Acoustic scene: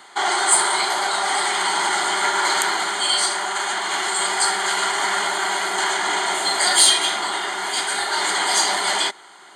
subway